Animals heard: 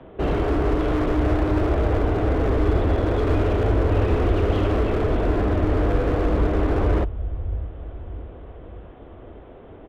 unidentified bird